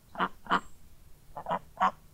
Duck Hen Soft Honk
A cayuga hen softly honking
honk, hen, duck, quack